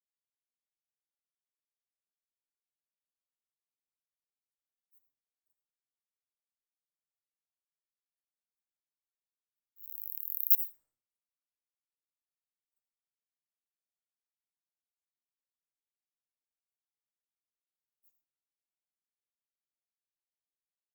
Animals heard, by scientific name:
Poecilimon obesus